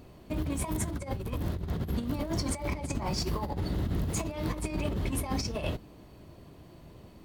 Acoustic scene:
subway